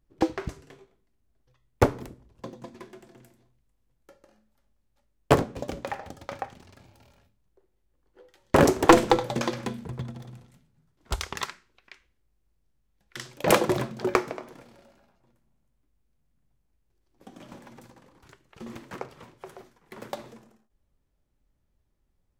Empty Plastic Bottle Falling
Dropping some empty water bottles on the floor.
Result of this recording session:
Recorded with Zoom H2. Edited with Audacity.
bottle, container, drop, dropping, junk, PET-bottle, plastic, recycling, trash